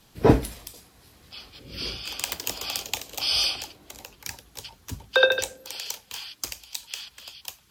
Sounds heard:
keyboard typing, phone ringing